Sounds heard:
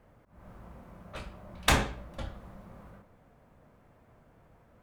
slam, door, domestic sounds and home sounds